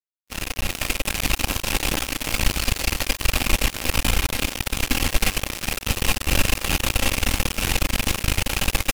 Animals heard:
Yellow-rumped Warbler